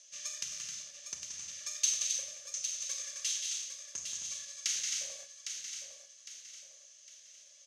Glitch Drum loop 4a- 2 bars 85 bpm
Loop without tail so you can loop it and cut as much as you want.